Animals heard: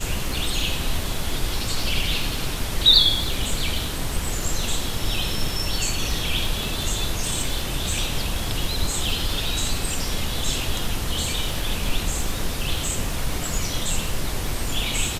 Black-capped Chickadee, Black-throated Green Warbler, Blue-headed Vireo, Eastern Wood pewee, Red-eyed Vireo, Unknown Mammal